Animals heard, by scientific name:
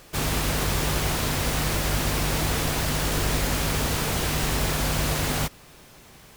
Leptophyes calabra